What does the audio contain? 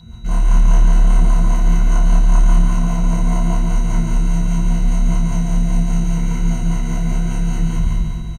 a small electric milk frother in action.
2x piezo-> TC SK48.
small, frother, coffee, milk, piezo, electric